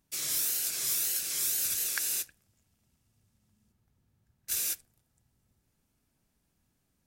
Spray Can
Several variations of aerosol can sprays.
Pan, Graffiti, Aerosol